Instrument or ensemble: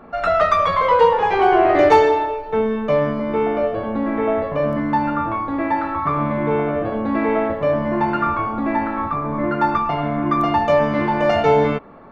solo piano